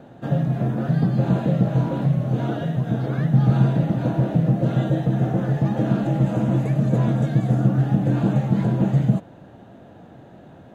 Sudan soufi chant & dance in Omdurman
Mono. Recorded with basic Uher tape-recorder, in Sudan (by this time, in 1997).
Close to Khartoum, Omdurman. Every Friday, sufi are singing and dancing in large circles.
Omdurman, sufi, chant, Sudan, religious, religion